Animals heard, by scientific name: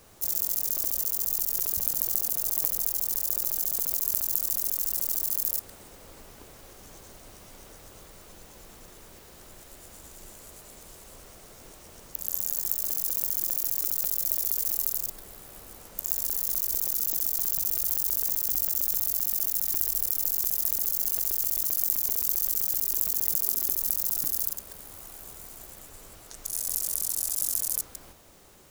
Conocephalus fuscus